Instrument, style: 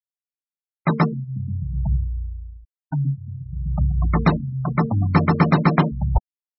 drum kit, rock